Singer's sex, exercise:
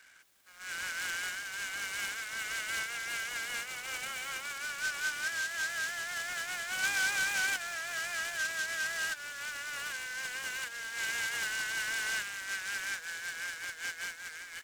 male, scales